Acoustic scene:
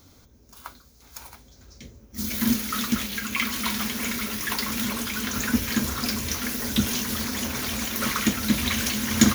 kitchen